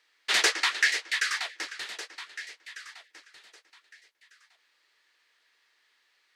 synth sound processed using camel phat and delay
delay, fx, processed